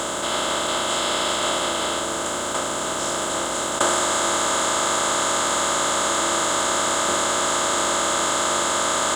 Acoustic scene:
kitchen